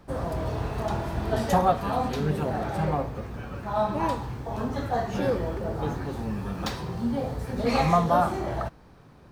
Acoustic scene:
restaurant